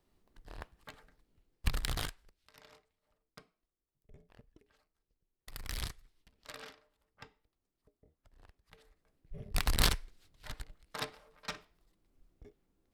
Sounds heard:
domestic sounds and home sounds